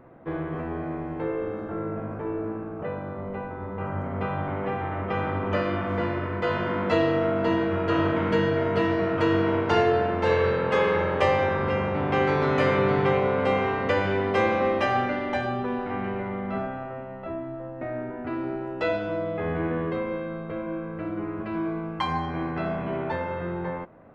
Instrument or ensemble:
solo piano